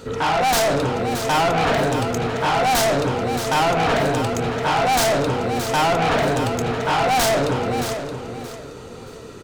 hey listen pal, I really don't appreciate you coming here. I truly don't. If you dare cross me, that's fine.
afraid, spectre, impending, imaginair, atmos